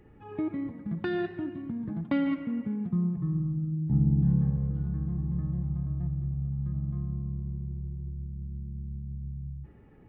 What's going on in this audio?
Smooth Guitar Solo Lick
Short 'outro' guitar lick.